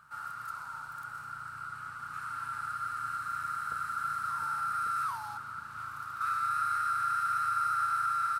Fearless Cicada Hunters
Looking for 17-year cicadas in a field at the edge of a woods near Southington, Connecticut, USA. The high-pitched background noise is thousands of cicadas singing in the woods. The loud buzzing noises are individual cicadas who got pissed off when we picked them up (no cicadas were harmed). This is Brood II, which emerges along the eastern seaboard once every 17 years--1996, 2013, etc. Recorded with a Zoom H2 on June 22, 2013.
buzzing, field-recording, laughing, laughter, Magicicada-septemdecim